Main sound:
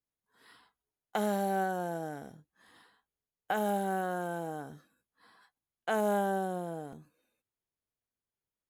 sigh